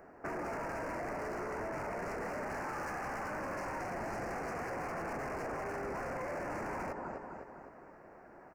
oompah pah
Nat sound recorded with an Olympus Pocket digital recorder at an Oktoberfest celebration in Huntington Beach California, USA.
sound, nat, oktoberfest